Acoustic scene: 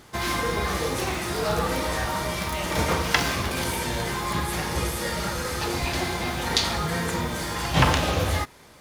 cafe